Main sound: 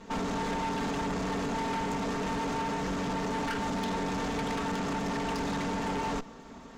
pump